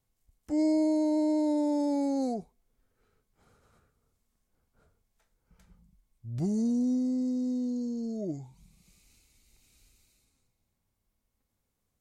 AS076768 boo
voice of user AS076768